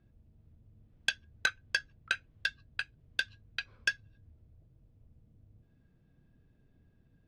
Stirring Liquid
trickling, Drink, Liquid, gurgling, shallow, gurgle, flowing, Stirring, Glass